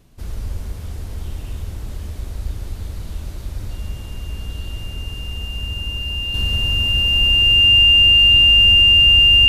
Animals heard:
Ovenbird, Red-eyed Vireo